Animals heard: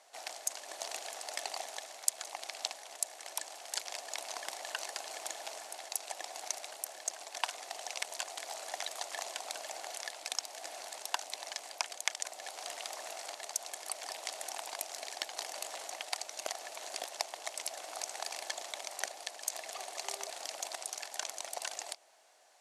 Hawaiian Petrel